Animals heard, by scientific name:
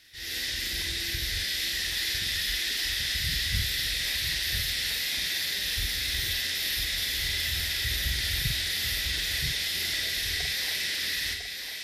Psaltoda harrisii